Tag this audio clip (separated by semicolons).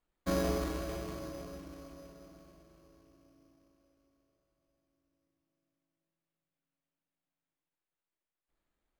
chinese; strings